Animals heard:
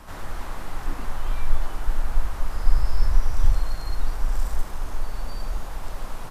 Black-throated Green Warbler